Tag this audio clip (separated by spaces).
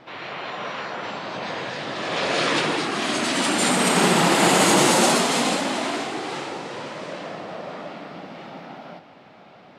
Landing Airport Birmingham Engine Flyby